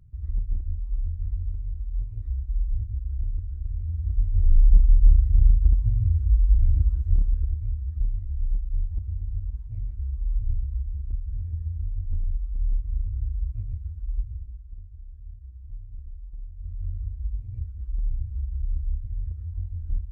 low frequency layer
Base layer for sound fx compositions for space, deep sea, volcanoes, and so on.
low-frequency, underwater, solar-system, space, volcano, sea-ground, planet